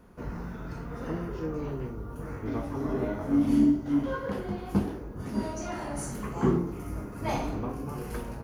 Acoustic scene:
restaurant